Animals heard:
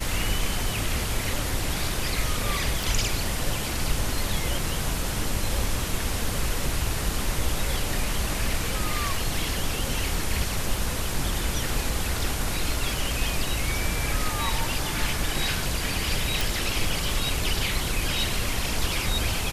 Pygmy Batis